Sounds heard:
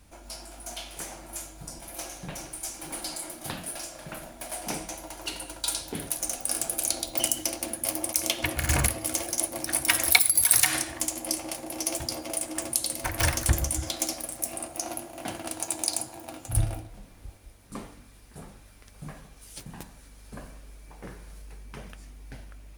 door open close, footsteps, keychain, running water